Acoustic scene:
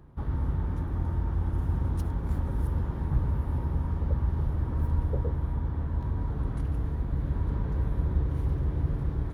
car